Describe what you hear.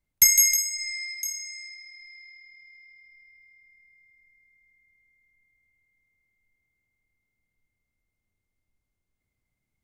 brass bell 01 take5
This is the recording of a small brass bell.
bell, brass, ding